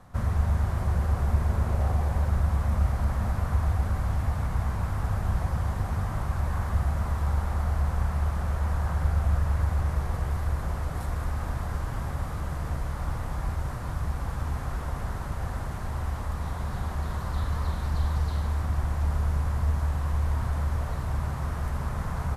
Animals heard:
Ovenbird